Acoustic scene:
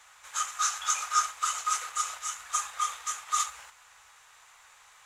restroom